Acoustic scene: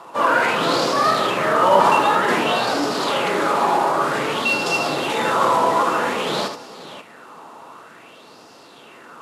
crowded indoor